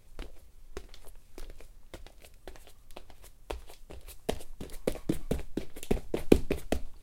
Barefoot walking footsteps wooden floor
walking around barefoot
barefoot, footsteps, steps, walking, wood, wooden-floor